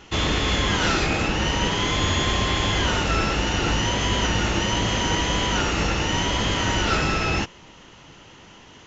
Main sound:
pump